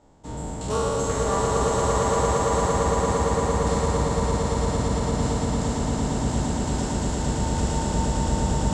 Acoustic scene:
subway